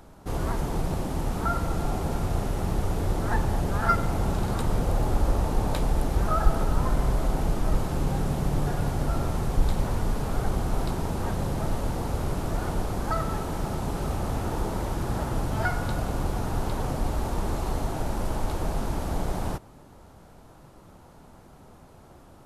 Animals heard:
Canada Goose